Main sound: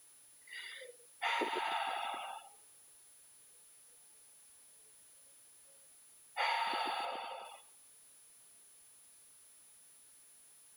sigh